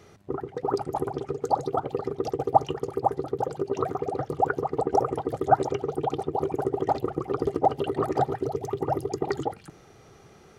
I used:
-Rode M2
-Plastic bucket
-Stainless steel straw
-Focusrite Solo
bubble, burbuja, field-recording, water